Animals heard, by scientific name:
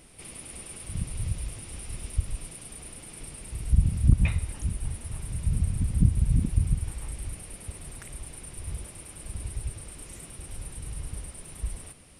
Tettigonia viridissima